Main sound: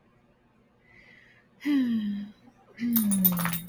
sigh